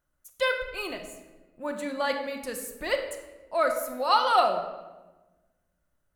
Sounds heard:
female speech and woman speaking, yell, speech, human voice, shout